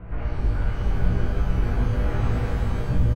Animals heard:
American Crow